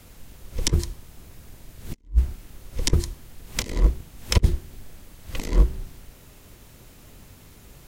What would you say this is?
indicator stalk
The sound of the indicator "stalk" being clicked. This is a single sound intended for use as foley in a larger soundfield - perhaps of a person driving a car around town. See also "trafficator_cabin" and "trafficator_close" for sounds of the warning ticker relay.